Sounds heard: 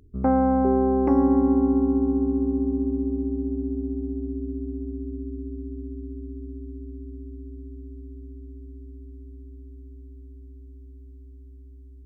piano, keyboard (musical), musical instrument, music